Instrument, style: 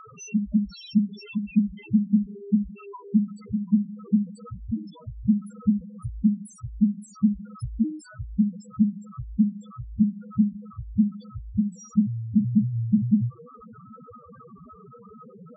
drum kit, jazz